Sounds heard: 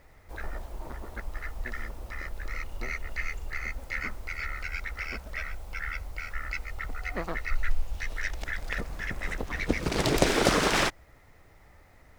fowl, livestock and farm animals and working animals, animal